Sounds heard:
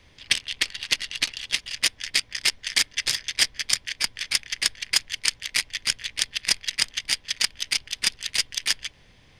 rattle